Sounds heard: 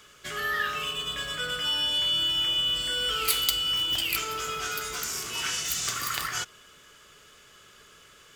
keychain, phone ringing